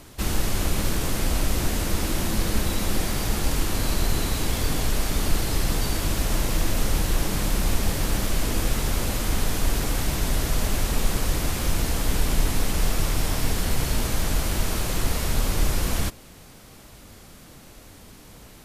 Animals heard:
Black-throated Green Warbler, Winter Wren